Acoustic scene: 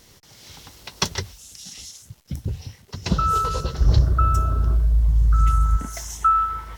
car